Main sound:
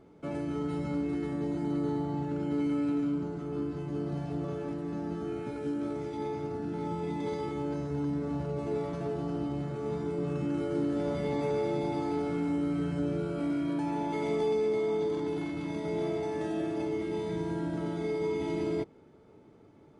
guitar